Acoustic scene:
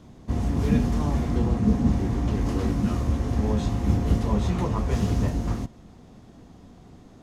subway